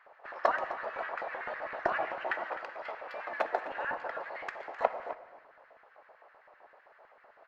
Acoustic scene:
park